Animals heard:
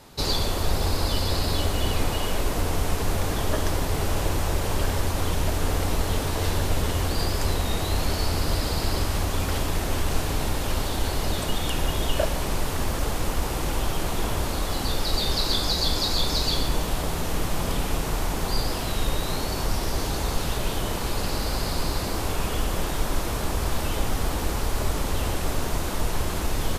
Chestnut-sided Warbler, Eastern Wood pewee, Ovenbird, Pine Warbler, Veery